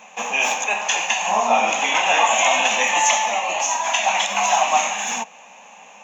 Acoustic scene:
restaurant